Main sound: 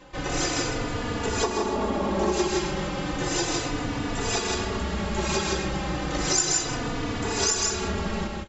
slide rail